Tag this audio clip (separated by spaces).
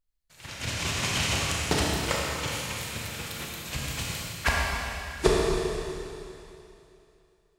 cartoon foley jump kick kung-fu